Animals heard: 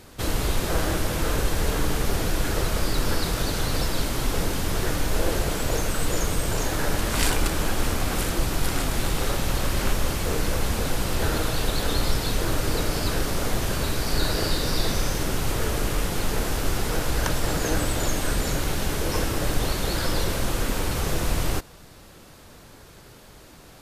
Black-throated Blue Warbler, Blackburnian Warbler, Magnolia Warbler